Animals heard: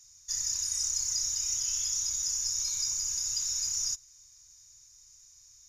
Buff-throated Saltator, Goeldi's Antbird, Rufous-fronted Antthrush, Spot-winged Antshrike